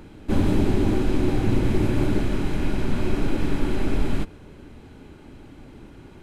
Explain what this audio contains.
Train Ride
Rode for 1 stop on the S-bahn. Recorded Sept 3 2018 in Berlin, DE with Zoom H4N.